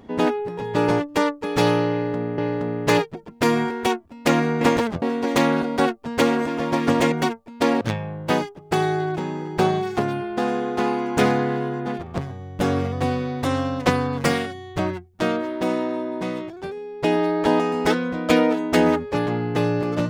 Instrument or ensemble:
acoustic guitar